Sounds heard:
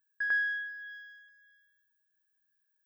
piano, keyboard (musical), musical instrument, music